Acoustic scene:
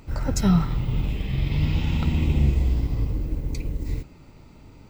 car